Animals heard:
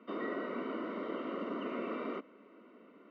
American Robin, Wood Thrush